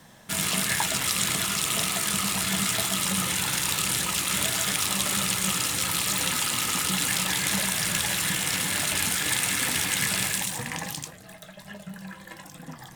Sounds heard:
bathtub (filling or washing), sink (filling or washing), water tap and faucet, domestic sounds and home sounds